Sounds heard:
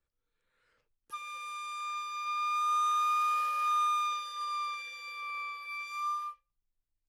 wind instrument and woodwind instrument, musical instrument, music